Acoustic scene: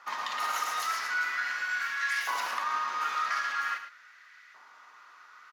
restaurant